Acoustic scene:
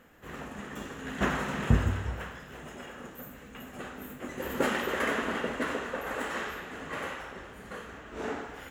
restaurant